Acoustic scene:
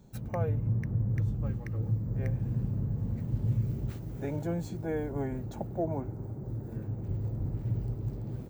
car